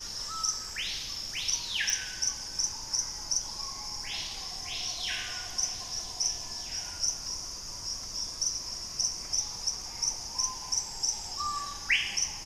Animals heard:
Black-faced Antthrush, Dusky-capped Greenlet, Screaming Piha, Thrush-like Wren